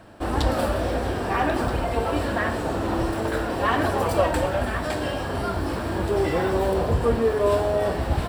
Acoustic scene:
crowded indoor